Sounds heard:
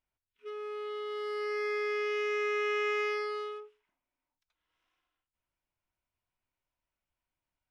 wind instrument and woodwind instrument, musical instrument, music